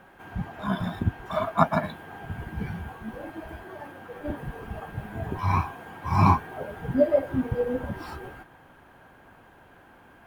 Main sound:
throat clearing